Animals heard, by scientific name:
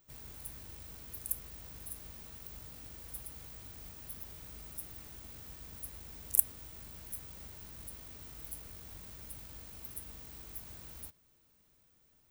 Parasteropleurus martorellii